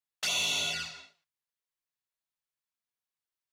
cymbal sample from Proteus FX distorted via Boss GX-700
trash, cymbal, distortion, fx, crash, distorted, drum, sample, tube, proteus, beat